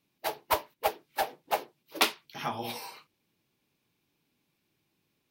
I Literally Just Swung A Plastic Coat Hanger Around To Produce This Sound. The Last One I Just Hit Myself In The Leg On Accident
swing, swoosh, woosh